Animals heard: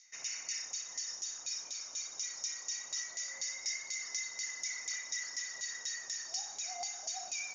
Goeldi's Antbird, Gray-fronted Dove, Hauxwell's Thrush, Plumbeous Antbird, Plumbeous Pigeon, Rufous-fronted Antthrush, unidentified bird